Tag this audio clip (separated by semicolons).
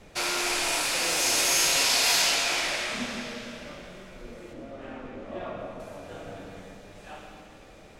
building; field-recording; Norway; carpenters; construction-area; g; atmos; renovating; working; Lofoten; hammering; Norge; Kabelv; constructing; saw; drilling